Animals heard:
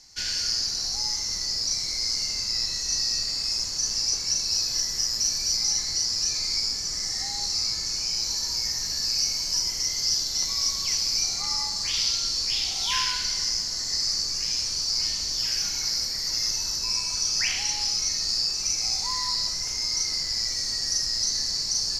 Black-faced Antthrush, Cinereous Mourner, Dusky-throated Antshrike, Fasciated Antshrike, Hauxwell's Thrush, Screaming Piha, Thrush-like Wren, unidentified bird